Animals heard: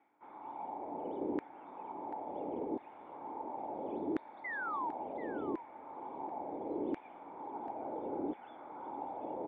American Crow, Chestnut-sided Warbler, Chipping Sparrow, Red-eyed Vireo